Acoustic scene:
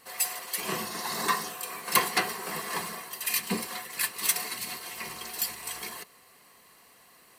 kitchen